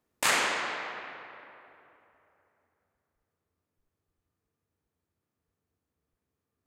Spinnerij Grote ruimte ORTF wall centre-NORM 02-03
Old electric generator room out of use, recorded with a starterpistol recorded with Neumann KM84s in ORTF setup. Centre position.